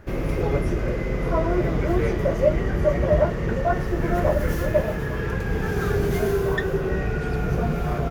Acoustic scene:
subway